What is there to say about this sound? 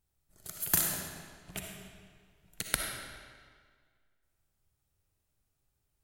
The sound of an folder.
case, file, folders, paper, folder, office, binder